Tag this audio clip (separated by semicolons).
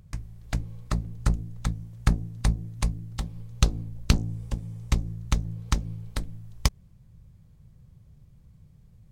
Band; Exercise; Plucking